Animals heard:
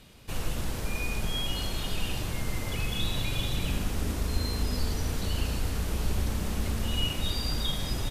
Hermit Thrush, Red-eyed Vireo